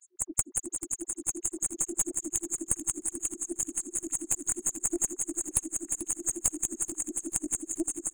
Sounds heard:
water tap and faucet, domestic sounds and home sounds